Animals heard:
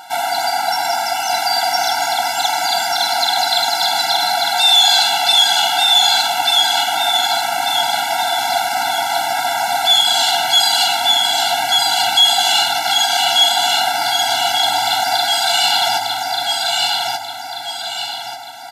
Black-throated Green Warbler, Blue Jay, Ovenbird, Winter Wren